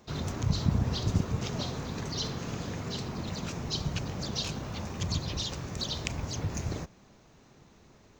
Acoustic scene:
park